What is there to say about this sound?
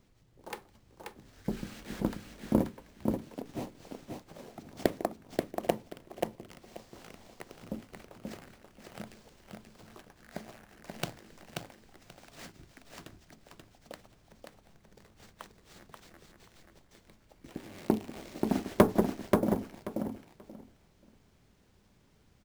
wood 18d trekkingboots onoff
Putting trekking boots on/off on a wooden floor. Recorded with a ZOOM H2 in a basement of a house: a large wooden table placed on a carpet over concrete. Normalized with Audacity.
footstep, footsteps, steps, step